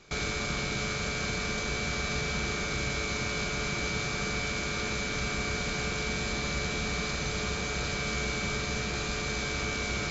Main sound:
pump